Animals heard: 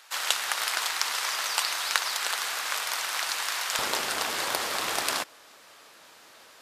Chestnut-sided Warbler